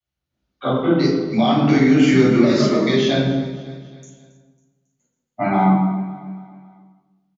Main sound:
cough